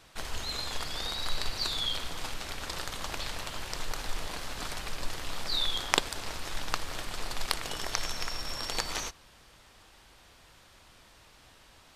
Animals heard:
Black-throated Green Warbler, Eastern Wood pewee, Pine Warbler, Red-winged Blackbird